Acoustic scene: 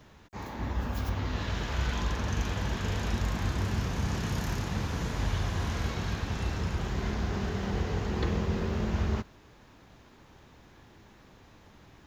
residential area